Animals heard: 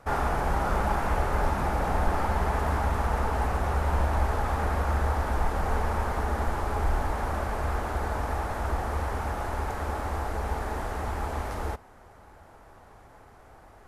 American Crow